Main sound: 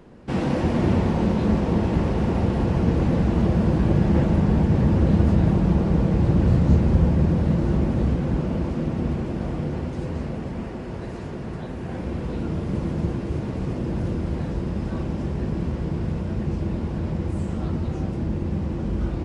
train